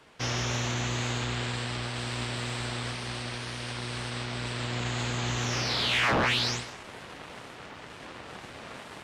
Radio Noise 6
Some various interference and things I received with a shortwave radio.
Radio, Radio-Static, Static, Interference